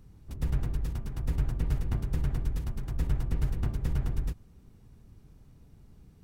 Music made 100% on LMMS Studio. Instruments: Tom, brushes and bassdrum acoustic.